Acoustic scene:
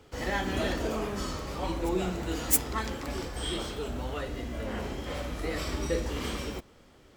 restaurant